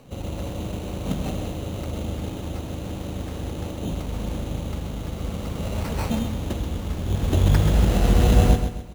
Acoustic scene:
car